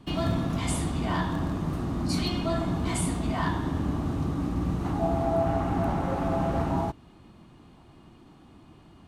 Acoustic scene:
subway